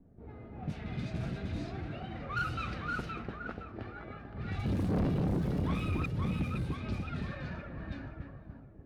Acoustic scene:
park